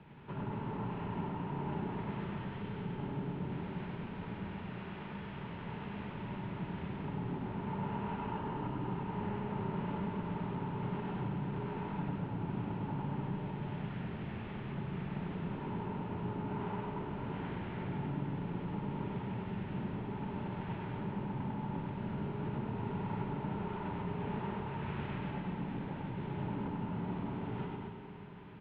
Wind On Vent
A stereo recording of a strong wind blowing on a closed kitchen extractor fan vent. Rode NT4 > FEL battery pre-amp > Zoom H2 line in.